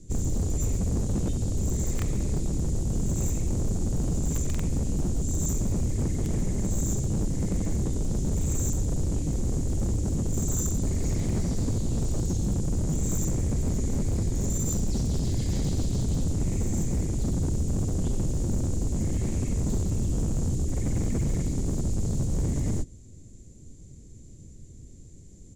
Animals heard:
Cedar Waxwing, Gray Catbird, Northern Waterthrush